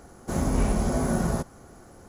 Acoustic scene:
elevator